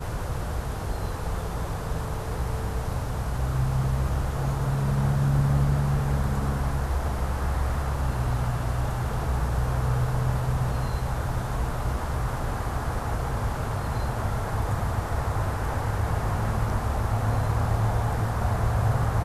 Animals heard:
Black-capped Chickadee